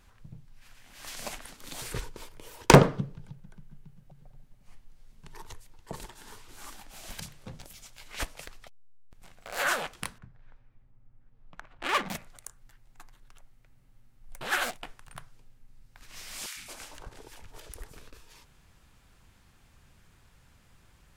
unzip leather boots, take off and drop on wood floor
boots, drop, floor, leather, off, take, unzip, wood